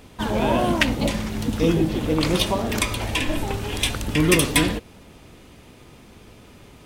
Musket shots
gun, Musket, shots